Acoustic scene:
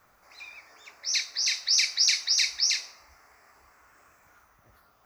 park